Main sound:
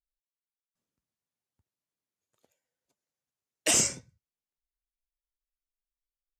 cough